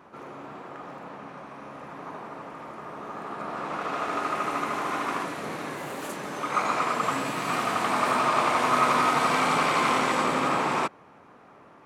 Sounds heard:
truck, motor vehicle (road), vehicle